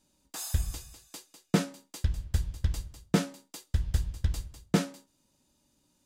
basic drum loop
Whatever style you want. Cool and realistic, with some bass stepping.
basic, 100, loop, bpm, realistic, drums, slow, rock